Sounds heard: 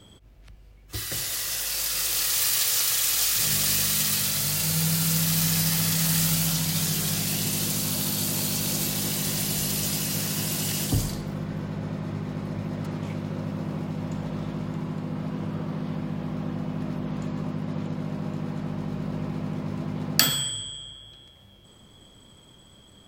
microwave, running water